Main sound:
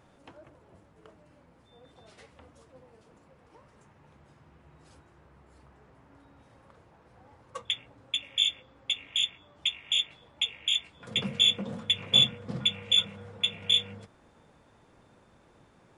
train